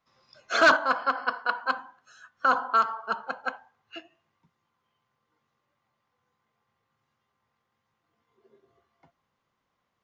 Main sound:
laughter